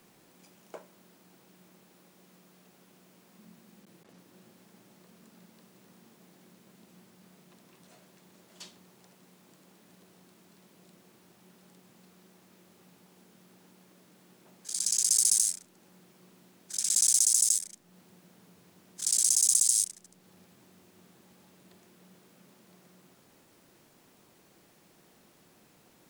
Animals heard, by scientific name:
Chorthippus eisentrauti